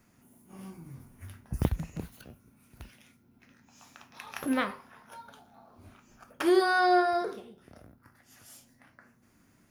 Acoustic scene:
restroom